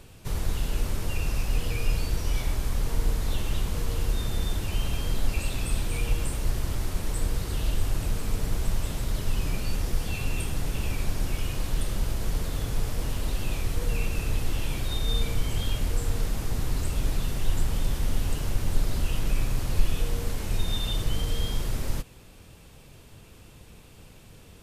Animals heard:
American Robin, Black-capped Chickadee, Black-throated Green Warbler, Ovenbird, Red-eyed Vireo, Unknown